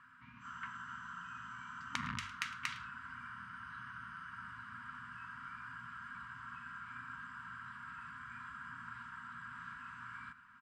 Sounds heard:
fire